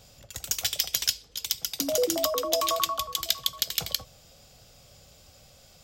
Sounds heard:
keyboard typing, keychain, phone ringing